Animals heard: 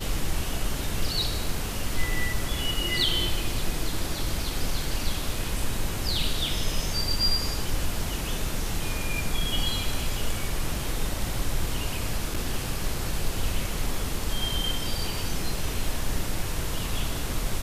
Black-throated Green Warbler, Blue-headed Vireo, Hermit Thrush, Ovenbird, Red-eyed Vireo